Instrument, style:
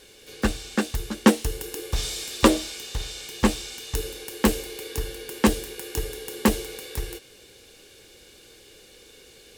drum kit, rock